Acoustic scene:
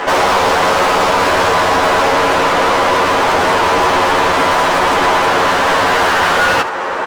street